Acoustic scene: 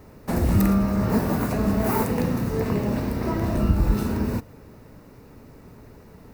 cafe